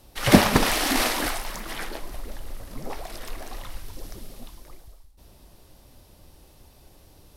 Splash, Jumping, H
Raw audio of someone jumping into a swimming pool. Browse the pack for more variations.
An example of how you might credit is by putting this in the description/credits:
The sound was recorded using a "H1 Zoom recorder" on 14th August 2016.